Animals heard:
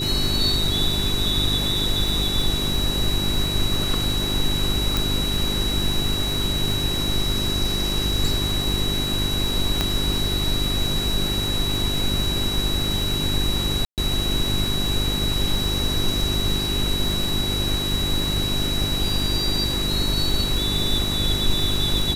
Northern Parula, White-throated Sparrow